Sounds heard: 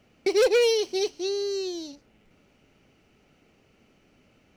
laughter, human voice